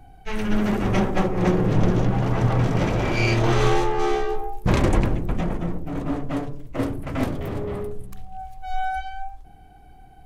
metal gate 03
Large metal gate squeaks rattles and bangs.
bangs, gate, large, metal, rattles, squeaks